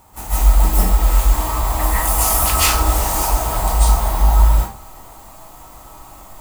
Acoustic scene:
kitchen